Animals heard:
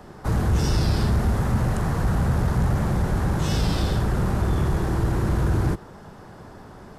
Gray Catbird